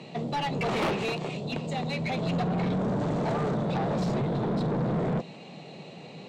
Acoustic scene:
car